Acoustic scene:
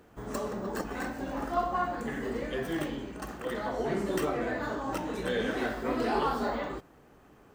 cafe